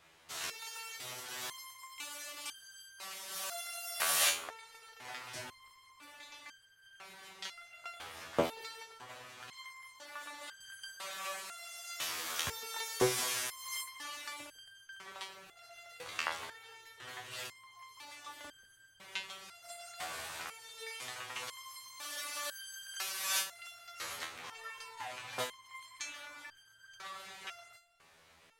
skating rink outdoor kids, teenagers nearby2 busier +kid pushing shovel on ice intermittently
teenagers, rink, skating, push, shovel, kids, outdoor